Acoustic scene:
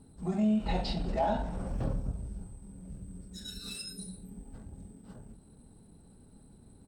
elevator